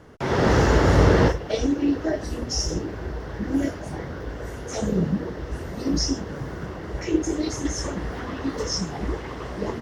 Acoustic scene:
subway